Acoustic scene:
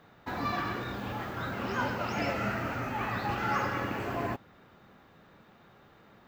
park